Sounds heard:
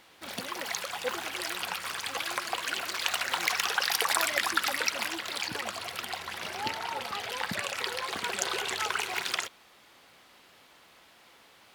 stream, water